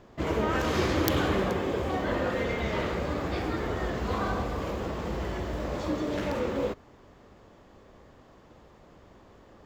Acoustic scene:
crowded indoor